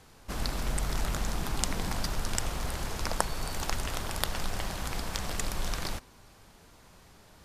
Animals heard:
Black-throated Green Warbler